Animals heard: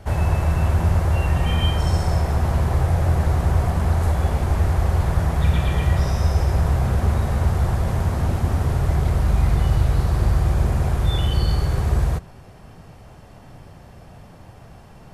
Wood Thrush